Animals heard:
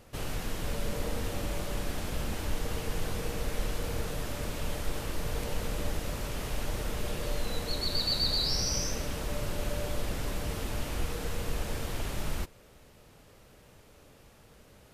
Black-throated Blue Warbler